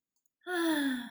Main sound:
sigh